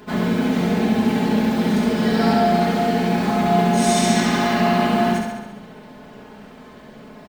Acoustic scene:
subway station